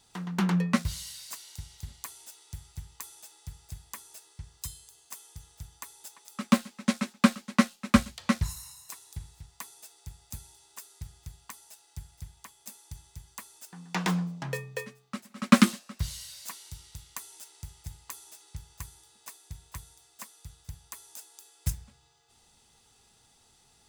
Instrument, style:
drum kit, latin